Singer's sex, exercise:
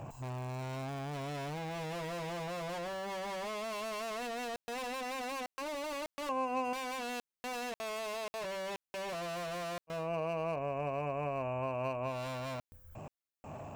male, scales